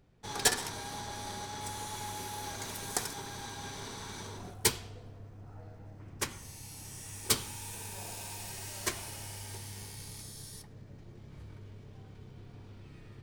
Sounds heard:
coin (dropping), domestic sounds and home sounds